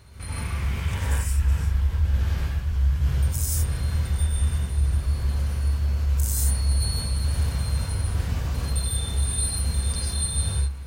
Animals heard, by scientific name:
Chorthippus brunneus